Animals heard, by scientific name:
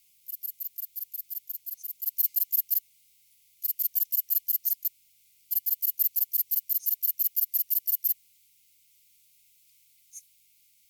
Sepiana sepium